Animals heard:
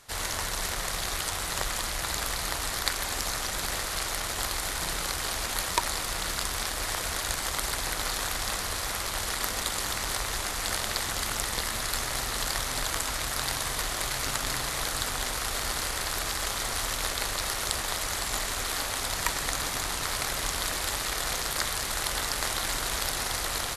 unidentified bird